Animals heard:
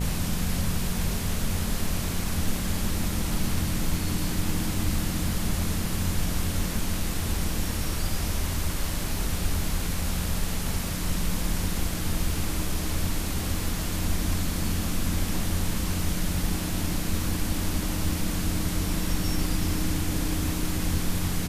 Black-throated Green Warbler